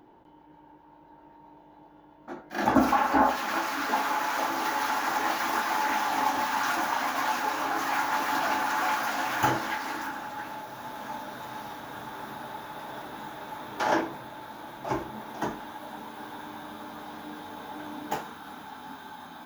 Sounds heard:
door open close, light switch, toilet flushing